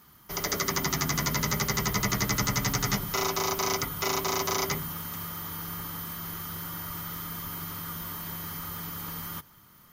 Maxtor Atlas 10K V - 10000rpm - FDB
A Maxtor server hard drive manufactured in 2006 close up; spin up, and spin down.
machine, disk, motor